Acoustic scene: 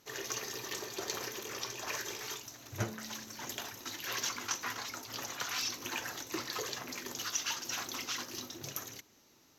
kitchen